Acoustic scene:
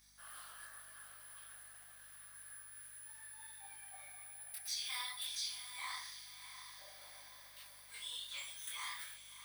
elevator